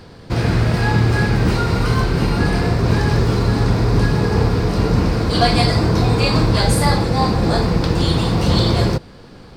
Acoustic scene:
subway